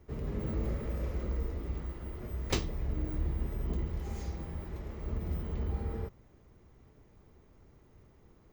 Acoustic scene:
bus